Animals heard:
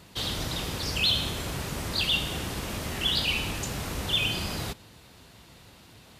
Blackburnian Warbler, Eastern Wood pewee, Ovenbird, Red-eyed Vireo